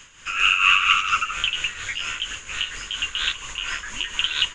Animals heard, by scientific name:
Boana bischoffi, Dendropsophus nahdereri, Leptodactylus latrans, Rhinella icterica, Scinax perereca, Sphaenorhynchus surdus